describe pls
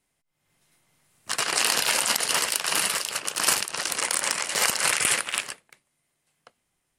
Plastic bag sqeezed
A plastic bag is sqeezed by hand
Plastic, sqeezed, bag, sqeeze, hand